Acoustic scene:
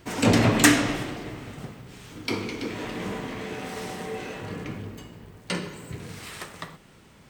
elevator